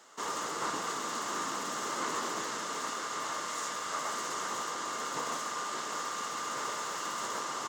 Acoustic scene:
subway